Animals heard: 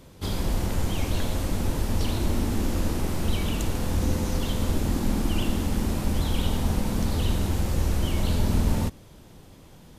Red-eyed Vireo